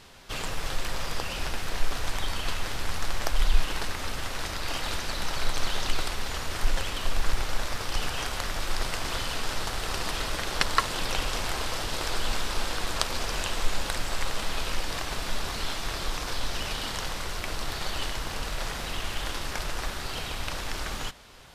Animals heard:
Blackburnian Warbler, Ovenbird, Red-eyed Vireo